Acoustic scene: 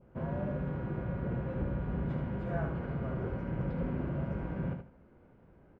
subway